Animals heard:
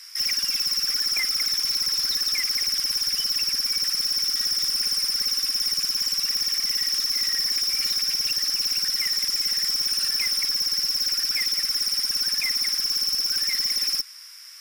D'Arnaud's Barbet